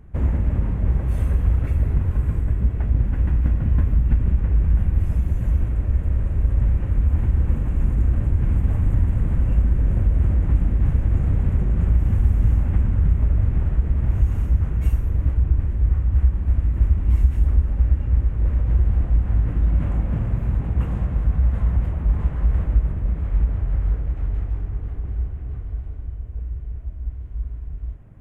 Freight Train Slow4 - Mixdown
real trains passing by. Zoom H6n onboard XY stereo mics, MKE600, AT2020 combined in stereo mixdown. Used FFT EQ to really bring out rumble.